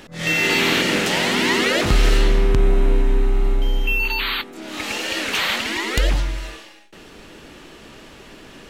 Futuristic Threat
Strings, futuristic sound effects. Haunting, threatening, spooky.